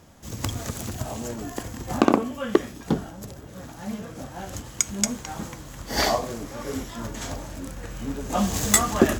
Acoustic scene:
restaurant